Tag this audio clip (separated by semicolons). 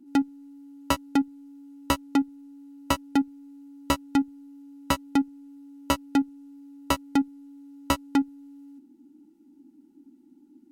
Modular; Mungo; Synth; W0